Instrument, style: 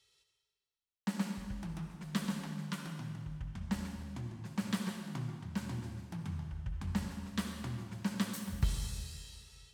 drum kit, pop